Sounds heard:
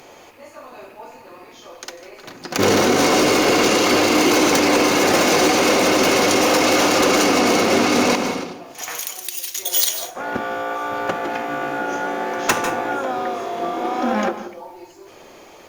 coffee machine, keychain